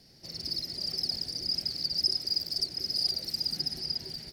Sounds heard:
cricket, insect, wild animals, animal